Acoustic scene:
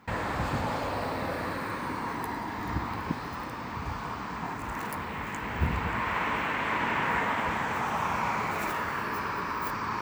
street